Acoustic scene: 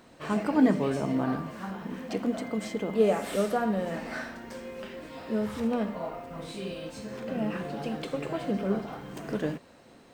crowded indoor